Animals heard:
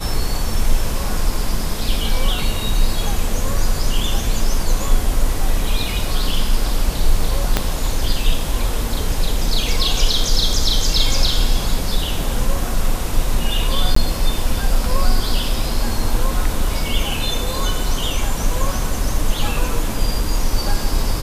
Black-and-white Warbler, Canada Geese, Eastern Wood pewee, Hermit Thrush, Ovenbird, Pine Warbler, Red-eyed Vireo